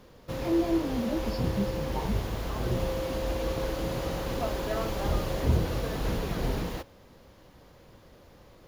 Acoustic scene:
bus